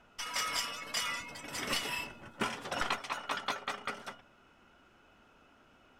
Sounds For Earthquakes - Glasses in Closet 3
I'm shaking a wooden closet filled with glasses. My mom would have killed me if she saw me doing this. Recorded with Edirol R-1 & Sennheiser ME66.
collapse, collapsing, drink, earth, earthquake, glass, glasses, motion, noise, rattling, shaked, stutter